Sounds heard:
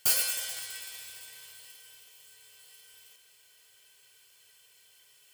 hi-hat, cymbal, percussion, musical instrument, music